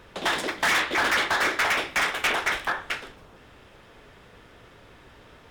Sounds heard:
applause, clapping, human group actions, hands